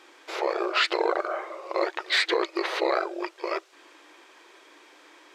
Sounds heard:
laughter, human voice